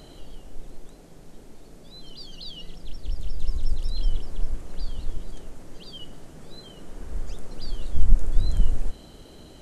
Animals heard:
Hawaii Amakihi